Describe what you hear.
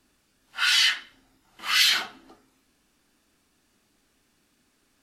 Metal on Metal sliding movement